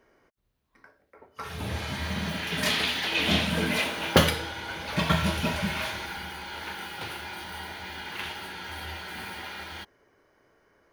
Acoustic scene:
restroom